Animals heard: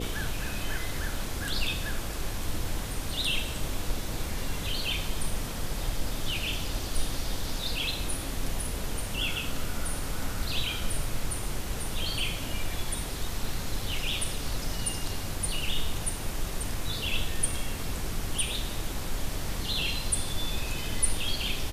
American Crow, Black-capped Chickadee, Eastern Chipmunk, Hermit Thrush, Ovenbird, Red-eyed Vireo